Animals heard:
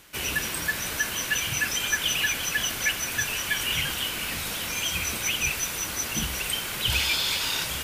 Red-fronted Tinkerbird